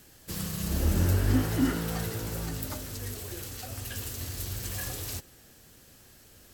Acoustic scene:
restaurant